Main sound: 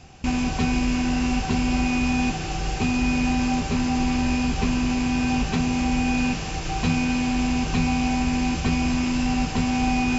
slide rail